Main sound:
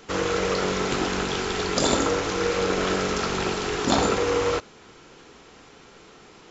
pump